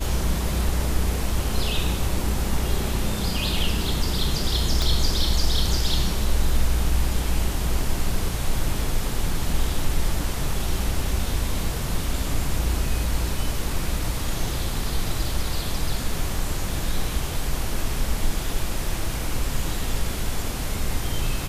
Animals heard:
Hermit Thrush, Ovenbird, Red-eyed Vireo